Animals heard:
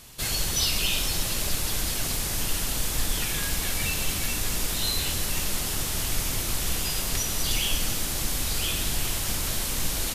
Blue-headed Vireo, Hermit Thrush, Red-eyed Vireo, White-breasted Nuthatch